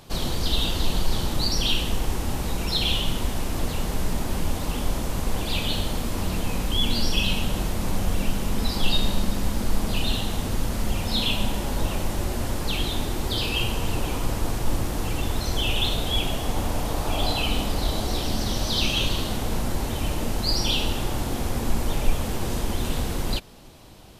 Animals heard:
Black-throated Blue Warbler, Ovenbird, Red-eyed Vireo